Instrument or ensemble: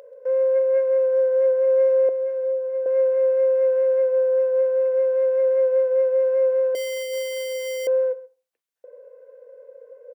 ocarina